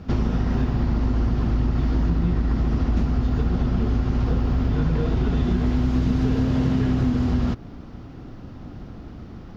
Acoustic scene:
bus